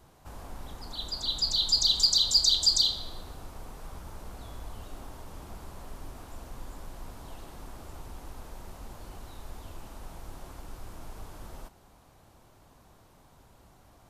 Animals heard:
Blue-headed Vireo, Ovenbird